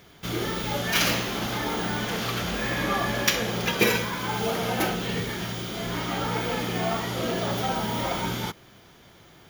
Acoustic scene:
cafe